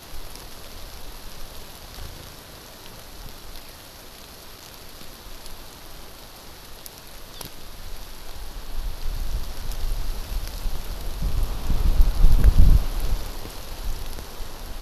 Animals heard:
Eurasian Skylark